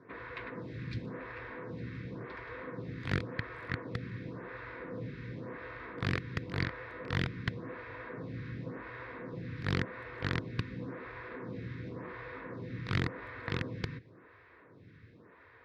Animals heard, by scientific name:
Barbitistes ocskayi